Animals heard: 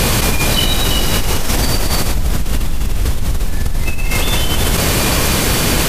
Black-throated Green Warbler, Hermit Thrush